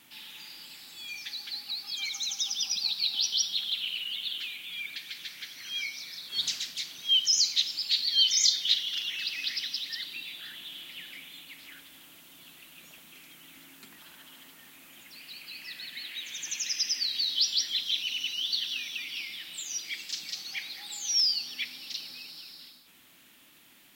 Linnunlaulu, lintuja metsässä / Birdsong in the evening in May, birds singing in the forest, sometimes a distant owl
Lintuja metsässä illalla toukokuussa, eri lajeja, välillä pöllö kauempana.
Paikka/Place: Suomi / Finland / Kitee, Kesälahti
Aika/Date: 16.05.2002
Yle, Linnut, Forest, Soundfx, Linnunlaulu, Finland, Suomi, Birdsong, Yleisradio, Luonto, Finnish-Broadcasting-Company, Nature, Field-Recording, Birds, Tehosteet